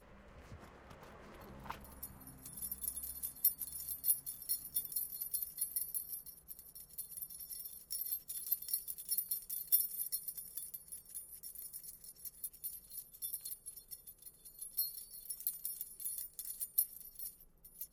080808 38 Zipper KeysRinging Street
ringing with keys around the recorder on the street